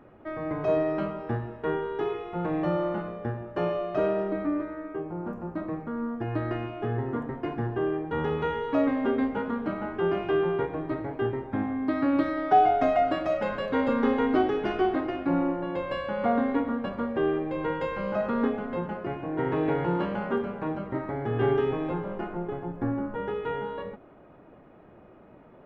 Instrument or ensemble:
solo piano